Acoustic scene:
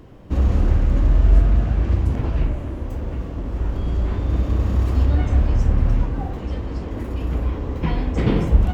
bus